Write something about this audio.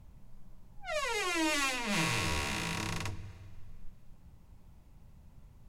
door squeak 01
A wooden room door opening without slam.